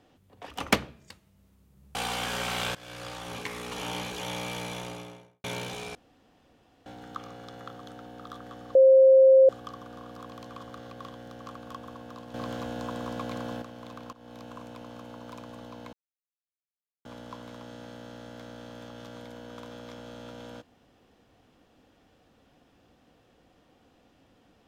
Maquina de café Nespresso
caf, coffe, machine, maquina, nespresso